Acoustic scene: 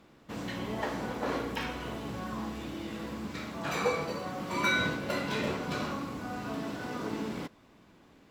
cafe